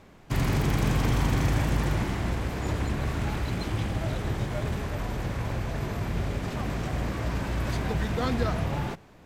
traffic heavy throaty busy intersection old cars pass and music Havana, Cuba 2008